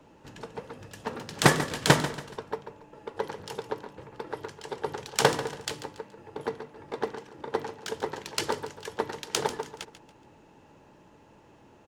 Spring hammer ntg3
Using a spring hammer in a smithy.
industrial, mechanical, hammer, spring, ntg3, R, metal, de, r26, Roland